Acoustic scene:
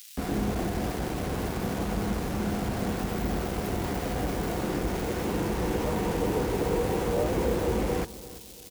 subway